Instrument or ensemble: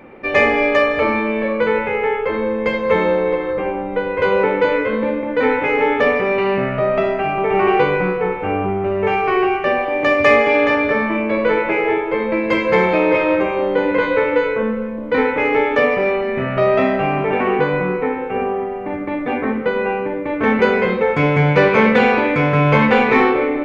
solo piano